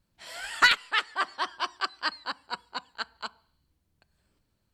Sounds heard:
laughter, human voice